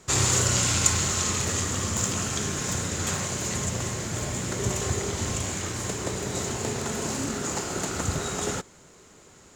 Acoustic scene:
residential area